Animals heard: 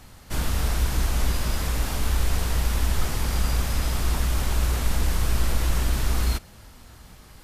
Black-throated Green Warbler